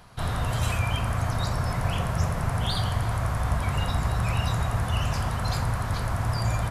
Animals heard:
Common Grackle, Gray Catbird